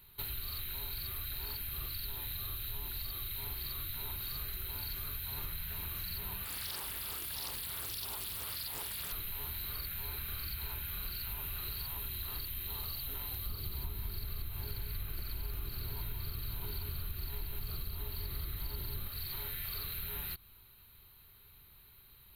recorded in my backyard after a lot of rain, many frogs, crickets, cicadas and a spatter of rain. Location bellingen new south wales australia.